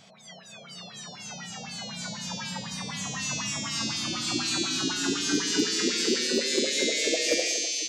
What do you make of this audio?
Stab fx for hardstyle, house
Created with audacity
house, electro, hit, stab, fx, hardstyle